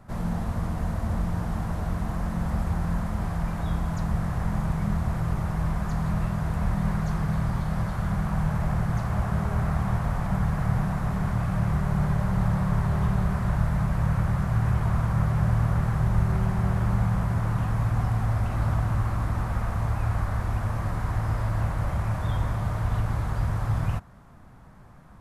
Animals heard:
Gray Catbird, unidentified bird